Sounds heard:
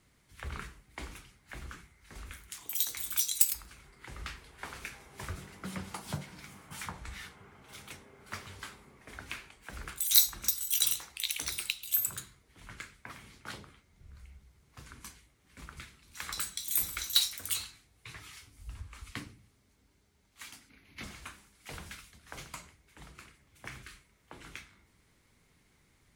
footsteps, keychain